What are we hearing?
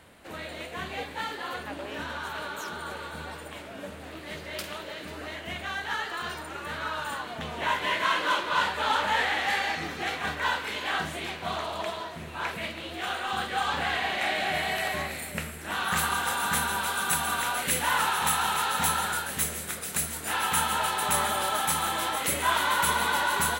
southern Spanish christmas chorus singing in the street, some percussion, and other voices / coro de campanilleros cantando en la calle, panderetas y otras voces